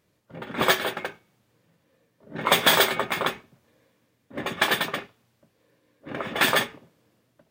Table, plates, and cup and carafe shaking. Could be used for being knocked into or someone grabbing the table.